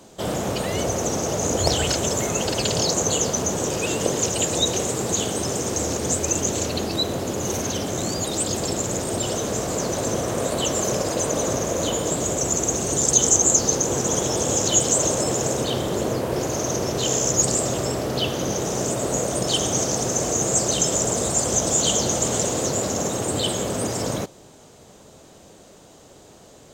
20180313.forest.ambiance
forest ambiance, many birds calling, some insects and wind on trees. Audiotechnica BP4025 into SD MixPre-3
ambiance, wind, field-recording, trees, birds, nature, forest, south-spain